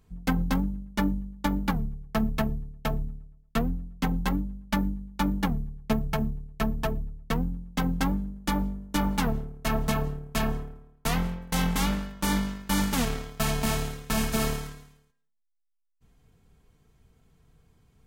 Dirty Lead Synth F (128 BPM)
Dirty Lead Synth house electro club F (128 BPM)
club, BPM, electro, Lead, Synth, F, Dirty, house, 128